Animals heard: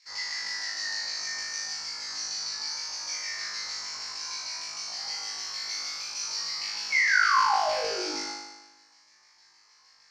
Black-faced Antthrush, Dusky-capped Greenlet, Dusky-throated Antshrike, Fasciated Antshrike, Hauxwell's Thrush, Screaming Piha, unidentified bird